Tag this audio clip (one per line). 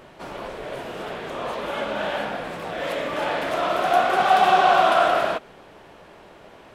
Cheer
Southampton-FC
Boo
Large-Crowd
Football-Crowd
Football
Stadium